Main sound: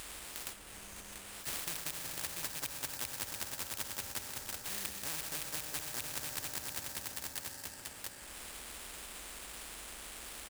laughter